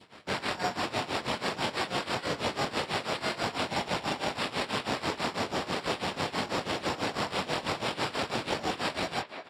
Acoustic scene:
crowded indoor